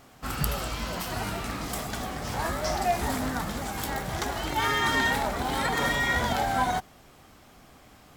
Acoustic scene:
park